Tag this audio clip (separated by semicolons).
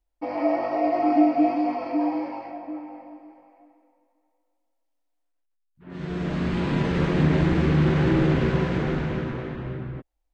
Alien; Distant; Effect; Machines; Mass; Reapers; War